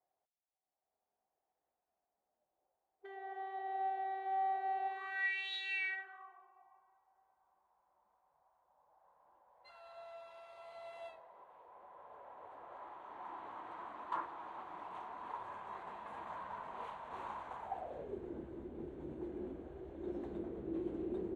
Freight train passing by Khotkovo station, 10 Oct. 2021